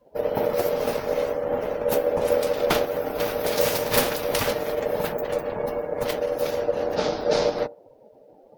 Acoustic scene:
elevator